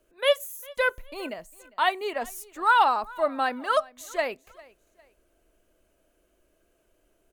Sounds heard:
female speech and woman speaking, yell, speech, human voice, shout